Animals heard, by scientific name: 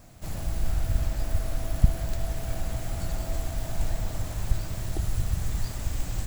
Tettigonia viridissima